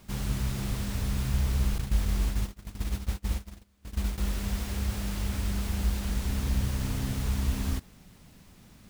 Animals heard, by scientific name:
Chorthippus vagans